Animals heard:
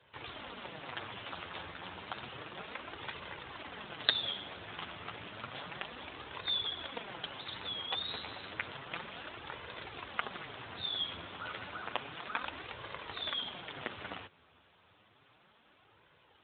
American Crow, Black-throated Green Warbler, Eastern Wood pewee, Red-winged Blackbird